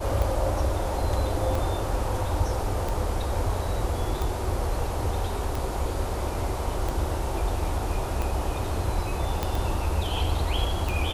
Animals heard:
Scarlet Tanager